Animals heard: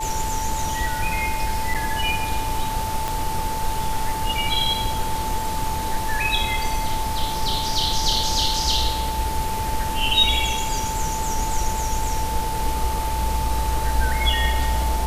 Black-and-white Warbler, Ovenbird, Wood Thrush